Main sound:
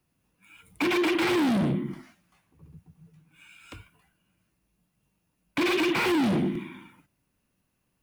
throat clearing